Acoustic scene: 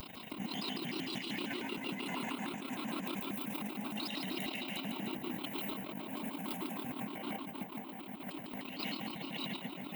park